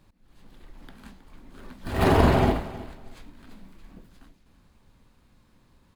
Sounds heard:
livestock and farm animals and working animals, animal